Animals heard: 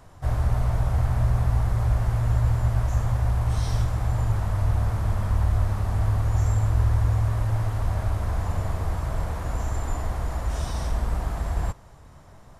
Cedar Waxwing, Gray Catbird